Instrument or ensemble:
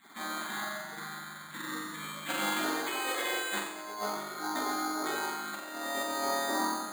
solo piano